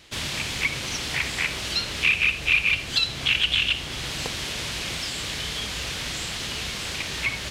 Jamalowa działka birds01
Field recording R09 and UZI microphones, just some morning ambience at my friends country side garden near little lake.